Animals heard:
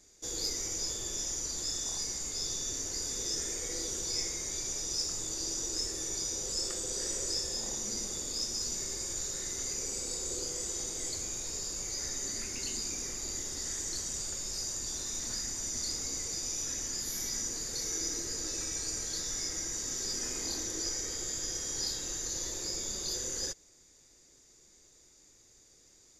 Black-fronted Nunbird, Hauxwell's Thrush, unidentified bird